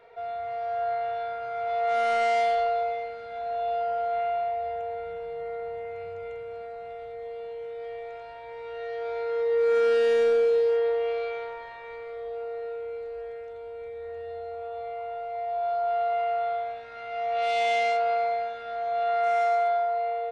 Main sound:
siren